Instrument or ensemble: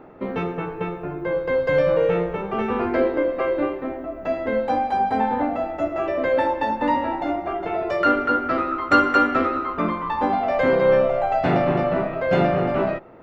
solo piano